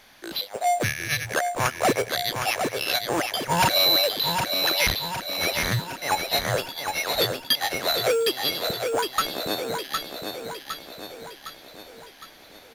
MORE DIGITAL PUKE. one of a series of samples of a circuit bent Speak N Spell.